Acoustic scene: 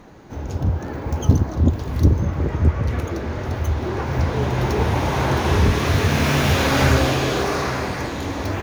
street